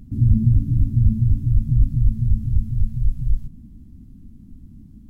This sound is generated by an 80's synthesizer ensoniq sq1 plus which memory banks have gone bad. I recorded the sound because I thought that it would be excellent as a creepy sci-fi spaceship sound
sci-fi, drone, scifi, submarine, engine, spaceship, scary, space, artificial, creepy, horror